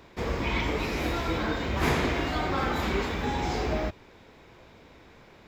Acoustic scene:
cafe